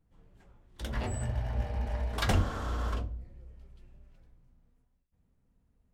Paper Cutter 1
Recording of a "guillotine" style paper cutter.
paper-cutter, machine, industrial, field-recording